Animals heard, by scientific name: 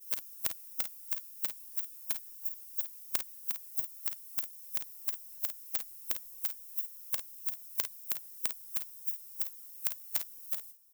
Yersinella raymondii